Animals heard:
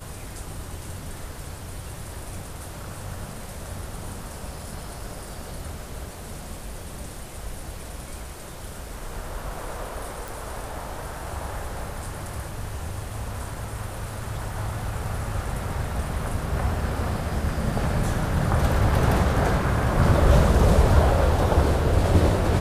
Black-headed Grosbeak, Orange-crowned Warbler